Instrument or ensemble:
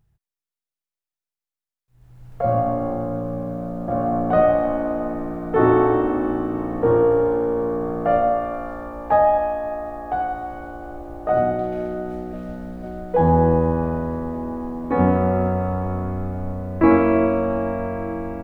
solo piano